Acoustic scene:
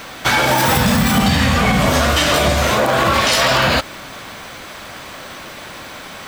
restaurant